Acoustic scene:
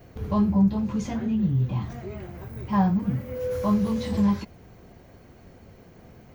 bus